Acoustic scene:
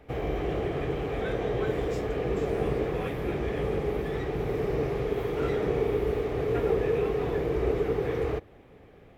subway